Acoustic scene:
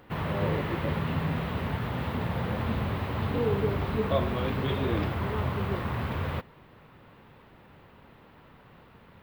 residential area